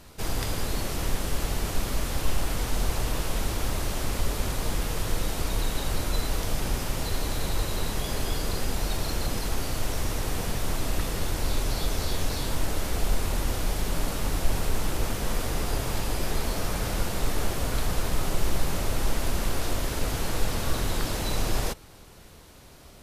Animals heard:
Black-throated Green Warbler, Ovenbird, Winter Wren